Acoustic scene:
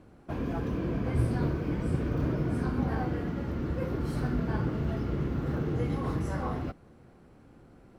subway